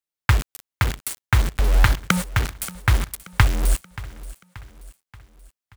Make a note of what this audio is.
house beat 116bpm with-01
reverb short house beat 116bpm